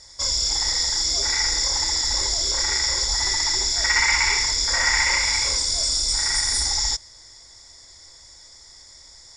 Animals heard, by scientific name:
Boana albopunctata, Physalaemus cuvieri